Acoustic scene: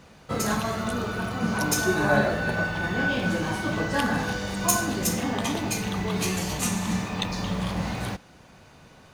restaurant